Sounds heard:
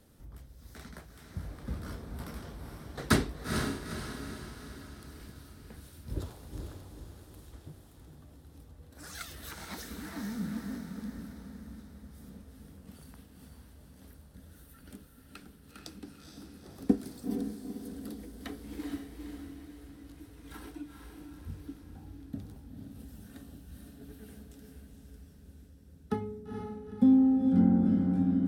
wardrobe drawer open close